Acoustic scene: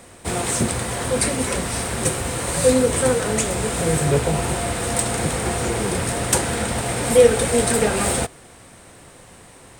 subway